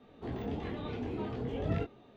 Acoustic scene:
residential area